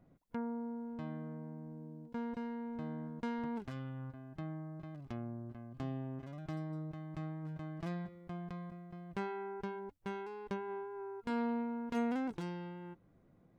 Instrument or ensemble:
acoustic guitar